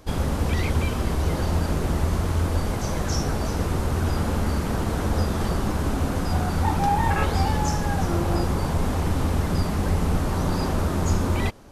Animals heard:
Crimson-fronted Parakeet, Rufous-capped Warbler